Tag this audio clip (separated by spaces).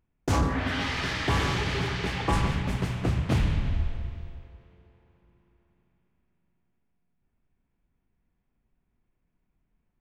epic sfx video-game indiegamedev games fantasy win scary complete jingle indiedev rpg fear celebrate frightening gamedev gamedeveloping gaming terrifying frightful horror videogames game